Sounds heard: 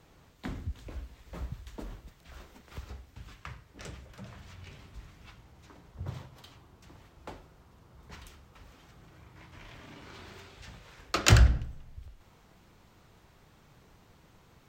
door open close, footsteps